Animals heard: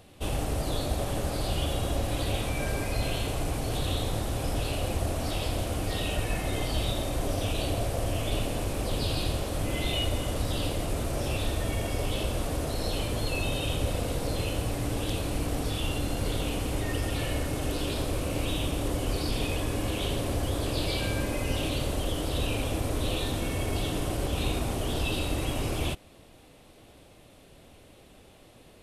Red-eyed Vireo, Wood Thrush